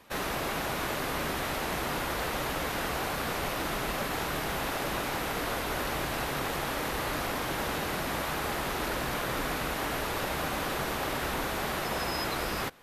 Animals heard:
White-crowned Sparrow